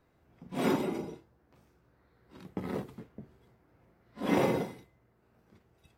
Multiple sounds of a plate quickly sliding through a table
multiple, plate, sliding-plate